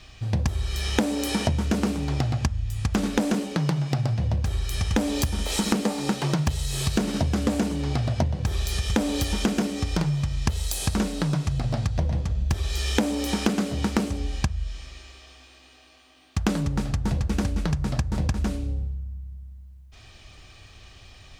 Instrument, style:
drum kit, rock